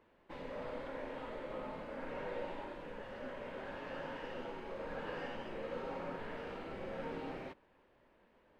Granular Voice
Granular processed voices.
Noise, Experimental, Ambient